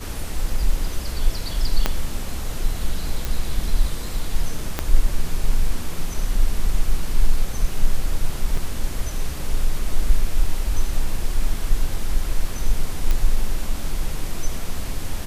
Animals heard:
Ovenbird